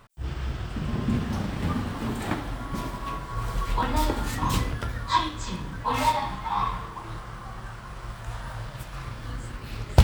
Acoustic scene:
elevator